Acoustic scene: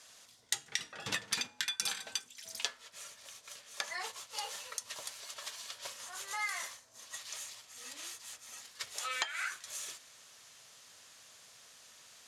kitchen